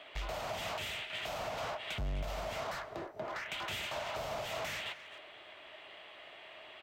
Drum Loop
124 BPM
Key of F Minor